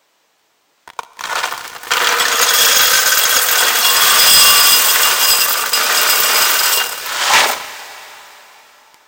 HouseholdSamples Coffee Beans
A recording I made of coffee beans being dumped into a glass grinder carafe.
ambient, beans, coffee, field-recording, percussive